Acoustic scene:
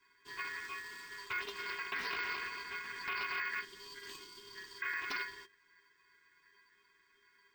kitchen